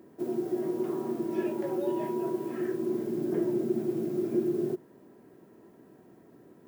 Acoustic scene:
subway